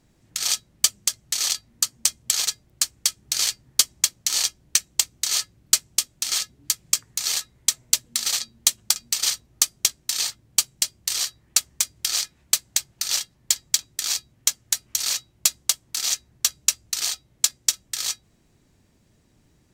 YVONNE cheesegrater
The sound of a cheesegrater for music.
cheesegrater, kitchen, percussion